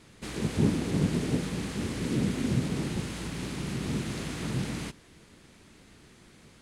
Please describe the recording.
Thunderclaps from a violent thunderstorm.
1:26 - Recorded Spring of 1989 - Danbury CT - EV635 to Tascam Portastudio.
field-recording, soundeffect, thunder, thunderstorm